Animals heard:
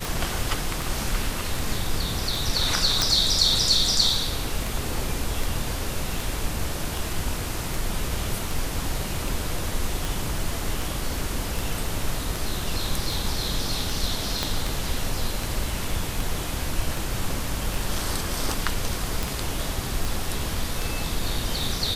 Hermit Thrush, Ovenbird